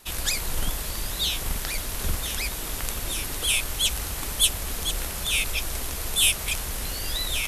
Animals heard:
Hawaii Amakihi